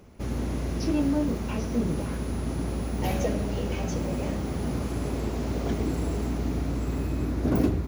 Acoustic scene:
subway